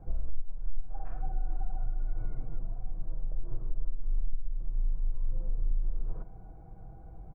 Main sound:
mosquito